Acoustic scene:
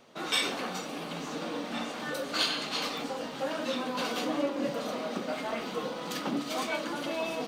cafe